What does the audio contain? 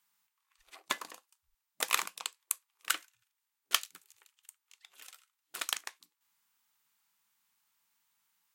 Stepping on a Can: Can crushed, and repeatedly stepped on.
tin, crush, Can, metal, crackling, step, OWI